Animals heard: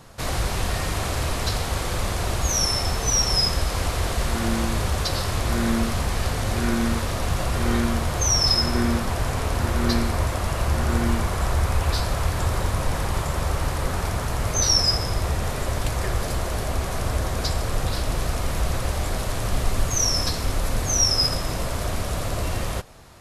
Red-winged Blackbird